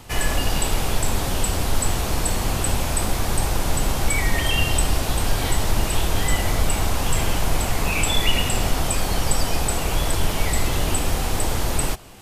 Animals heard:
Black-throated Blue Warbler, Eastern Wood pewee, Unknown Mammal, Wood Thrush